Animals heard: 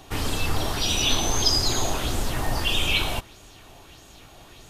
Black-throated Green Warbler, Hermit Thrush, Ovenbird, Red-eyed Vireo